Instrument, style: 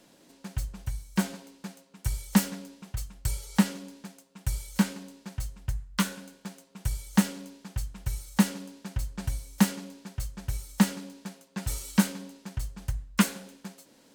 drum kit, funk